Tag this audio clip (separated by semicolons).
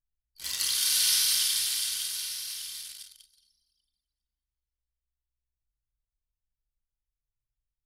real; rain; rainstick; sounds